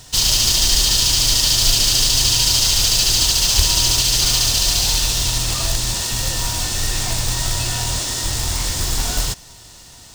Ambience, Jacksonville Zoo, A
A minute of audio taken from within Jacksonville Zoo in northern Florida. You can hear several insects, distant visitors, the whistle of the train that circles the park, and distant hums of machinery including several cooling fans. A little bit of EQ to remove wind interference. If you're in the local area, do give this zoo a visit!
An example of how you might credit is by putting this in the description/credits:
The sound was recorded using a "H1 Zoom recorder" on 22nd August 2017.